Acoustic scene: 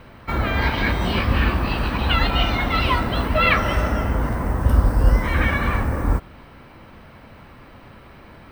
park